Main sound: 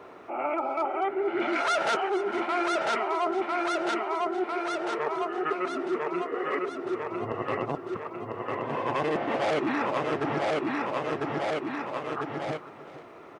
crying